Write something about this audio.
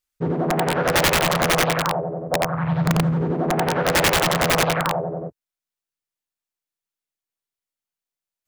imaginary scape inside a spacecraft
space-ships, alien, sf, outerspace